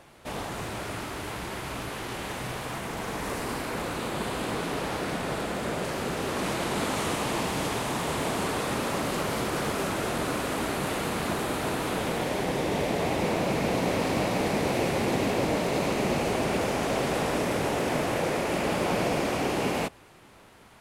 Mar desde adentro de una piedra hueca.
Sea from inside a hollow rock.